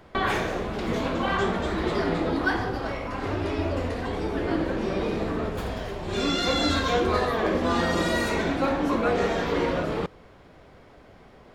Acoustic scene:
cafe